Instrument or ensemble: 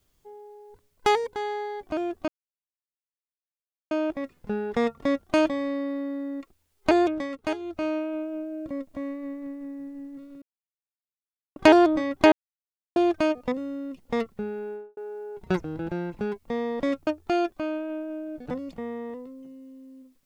acoustic guitar